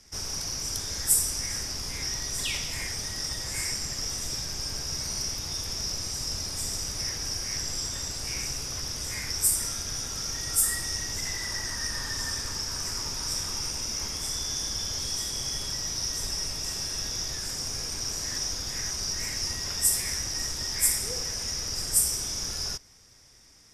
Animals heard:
Amazonian Motmot, Black-faced Antthrush, Collared Trogon, Gray Antbird, Plain-winged Antshrike, Thrush-like Wren, unidentified bird